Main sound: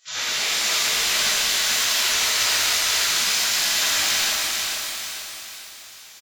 pump